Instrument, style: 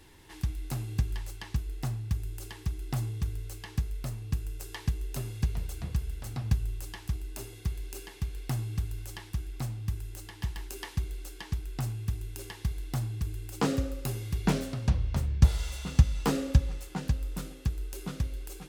drum kit, afrocuban